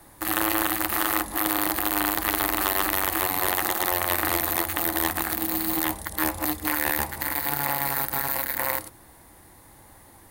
bike tire scrapped while spinning
This is the source recording for my first sound made for my "a sound design everyday" project.
Every day I will record a sound and then create designs, collages, and lil' music tidbits using the source recording and only the source recording.
For this sound, I flipped my bike upside down and used various objects to press against the spinning tires
Or explore this pack to hear a sampling of the sounds generated from this source.
bike, field-recording, gears, scrape, sound-design, speed, spinning, tire